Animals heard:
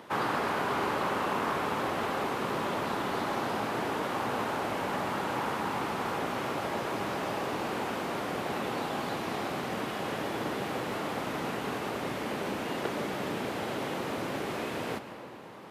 Ovenbird